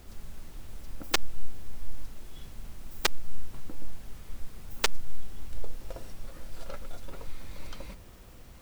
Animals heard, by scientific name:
Poecilimon elegans